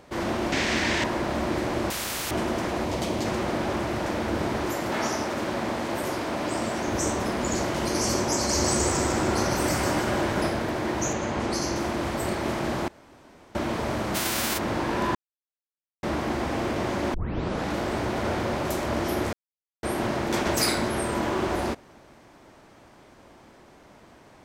squirrel monkeys01
Squirrel monkeys calling and moving around their indoor exhibit. Recorded with a Zoom H2.